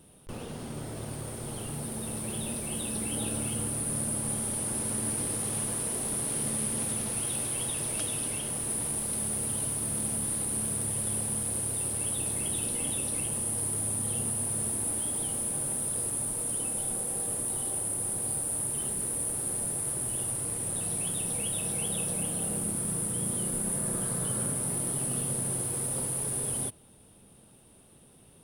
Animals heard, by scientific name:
Glaucopsaltria viridis